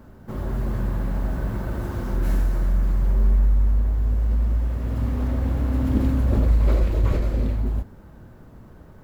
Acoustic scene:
bus